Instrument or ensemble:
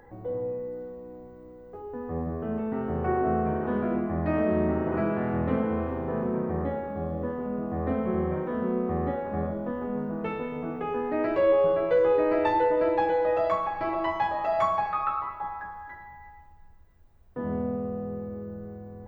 solo piano